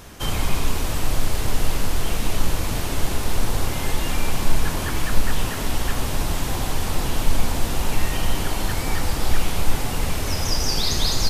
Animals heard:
American Robin, Chestnut-sided Warbler, Wood Thrush